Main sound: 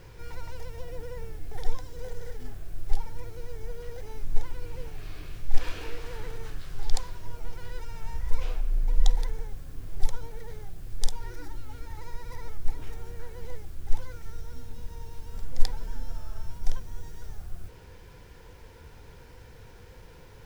mosquito